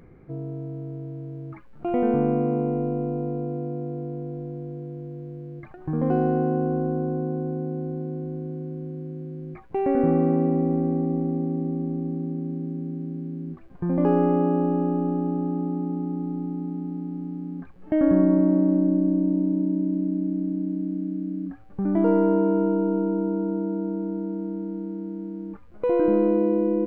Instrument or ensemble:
electric guitar